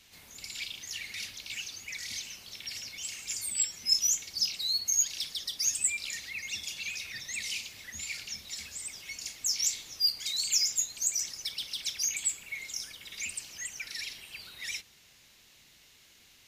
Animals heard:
Amethyst Sunbird, White-browed Sparrow-Weaver